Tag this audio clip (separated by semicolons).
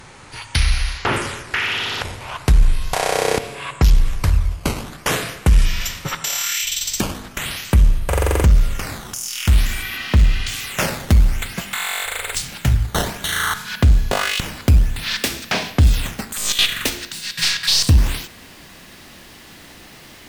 percussion-loop; loop; rhythm; percussion; groovy; drum-loop; drums; electronic; glitch; beat; drum